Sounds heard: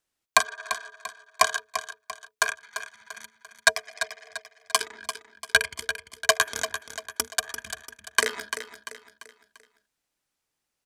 coin (dropping), domestic sounds and home sounds